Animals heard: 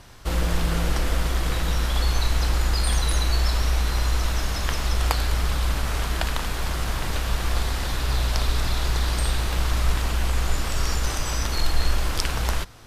Black-throated Green Warbler, Blackburnian Warbler, Ovenbird, Winter Wren